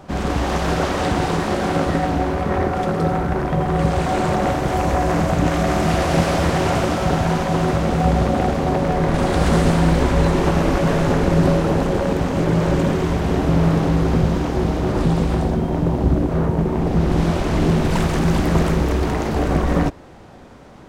Forest rain Atmo Fantasy